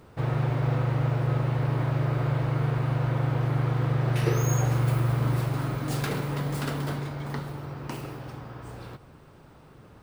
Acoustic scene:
elevator